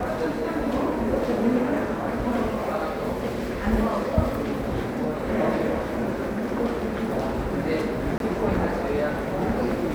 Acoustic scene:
subway station